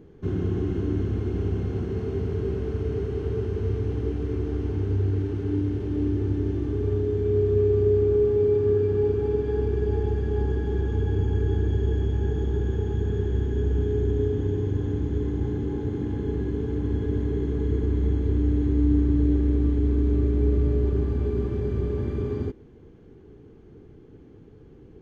horror atmosphere background
Horror background atmosphere with gentle cinematic violin-like layer.